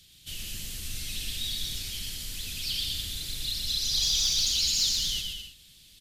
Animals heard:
Chestnut-sided Warbler, Mourning Warbler, Red-eyed Vireo, Scarlet Tanager